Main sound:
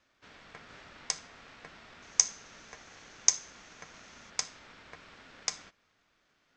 valve